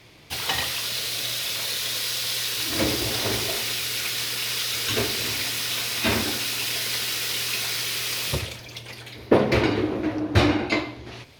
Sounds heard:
cutlery dishes, running water